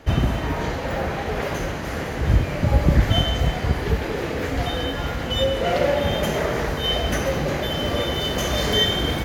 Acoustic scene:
subway station